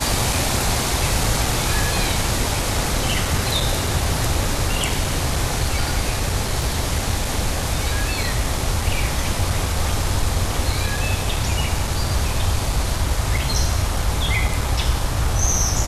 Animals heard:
Gray Catbird